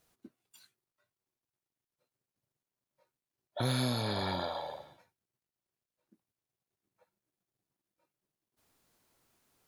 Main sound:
sigh